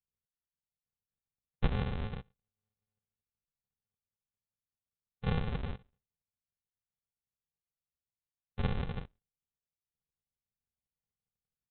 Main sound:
sigh